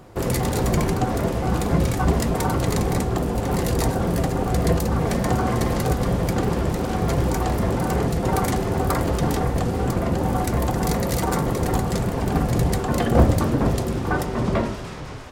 Grist Mill Process Stop
corn, farm, flour, grind, grist, industrial, machine, meal, mill